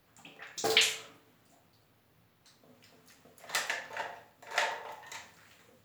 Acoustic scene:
restroom